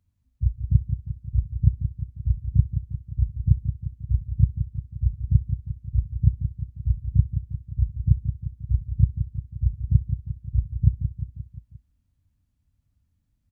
Human heartbeat, almost 70 beats per minute.